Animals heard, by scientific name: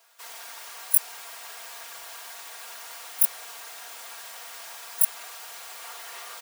Pholidoptera griseoaptera